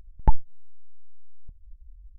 Click Generic Neutral Static Sound
UI sound effect. On an ongoing basis more will be added here
And I'll batch upload here every so often.
Static, Third-Octave, UI, SFX, Sound, Neutral, Generic, Click